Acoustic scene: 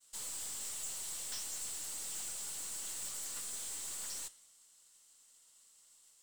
kitchen